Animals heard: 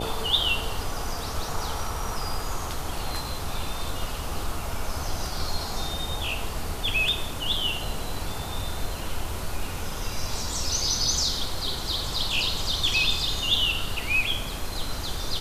American Robin, Black-capped Chickadee, Black-throated Green Warbler, Chestnut-sided Warbler, Eastern Wood pewee, Ovenbird, Scarlet Tanager